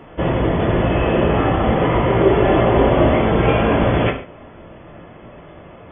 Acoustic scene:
subway station